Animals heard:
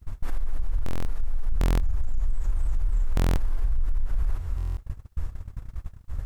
Blackburnian Warbler